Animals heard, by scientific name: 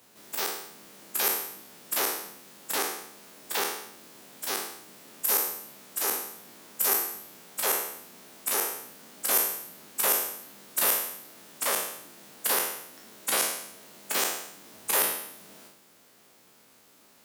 Ephippiger ephippiger